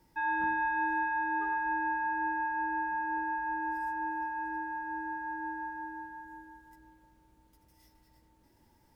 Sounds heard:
musical instrument, music